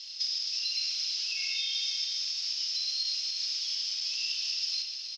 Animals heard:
American Robin, Blue Jay, Wood Thrush